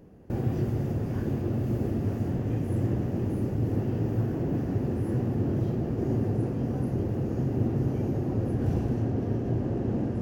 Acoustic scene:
subway